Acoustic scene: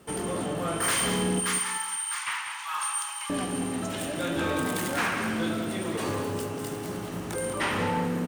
cafe